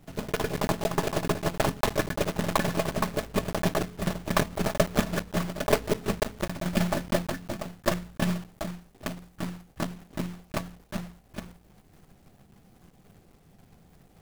Sink drain - Genzano
Audio recording of the discharge of a defective sink in an attic in the country. The gurgling sound is transformed into a slowing down of the chiming of water in the pipes, which seems almost no end...
Registrazione dello scarico difettoso di un lavandino in una soffitta del paese. Il gorgoglio si trasforma in un rallentando di rintocchi dell'acqua nelle tubature, che sembra quasi non finire...
water, drain